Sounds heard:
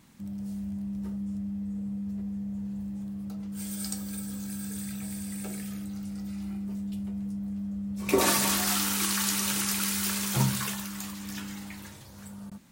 running water, toilet flushing